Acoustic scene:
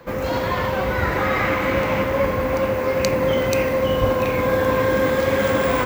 park